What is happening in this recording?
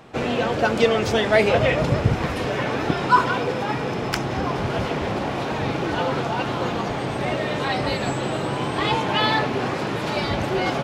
Audio recorded on the NW corner of 47th street and 7th avenue